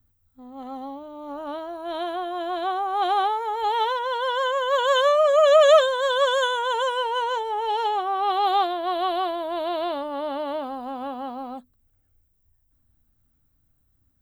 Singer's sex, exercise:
female, scales